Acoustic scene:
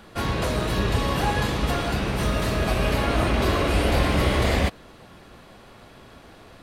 street